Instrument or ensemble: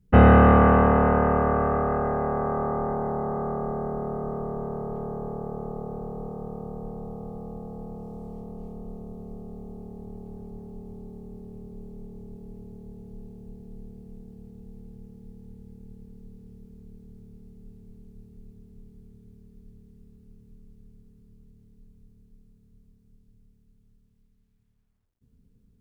grand piano